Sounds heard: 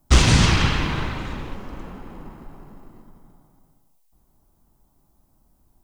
boom, explosion